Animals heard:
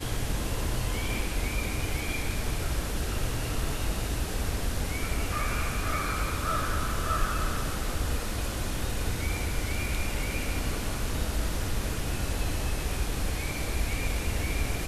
American Crow, Tufted Titmouse